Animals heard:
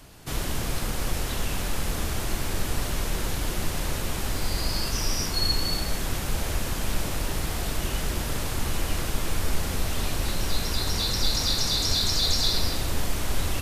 Black-throated Green Warbler, Ovenbird, Red-eyed Vireo